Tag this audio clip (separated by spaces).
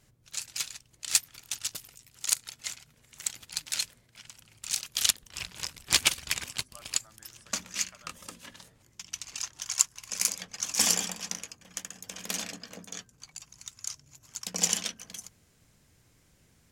4maudio17 case pencil shaking uam